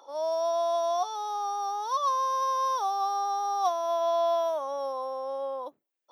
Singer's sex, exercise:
female, arpeggios